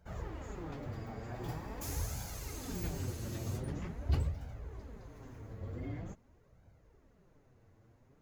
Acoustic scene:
bus